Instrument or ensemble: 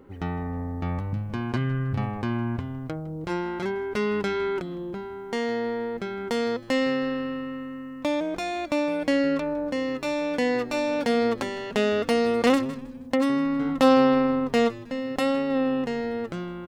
acoustic guitar